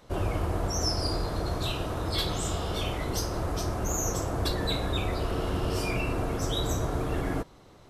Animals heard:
Gray Catbird, Red-winged Blackbird